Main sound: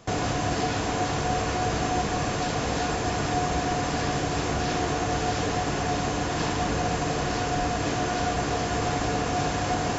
fan